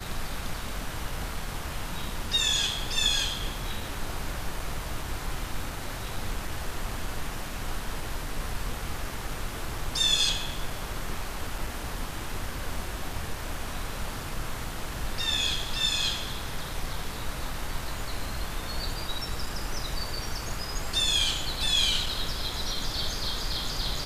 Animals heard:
Blue Jay, Ovenbird, Winter Wren